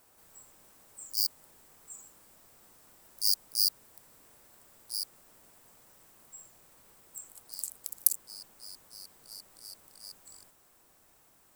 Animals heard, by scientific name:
Eumodicogryllus bordigalensis